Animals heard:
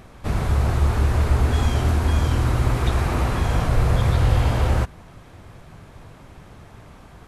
Red-winged Blackbird